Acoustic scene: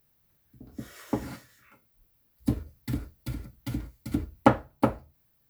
kitchen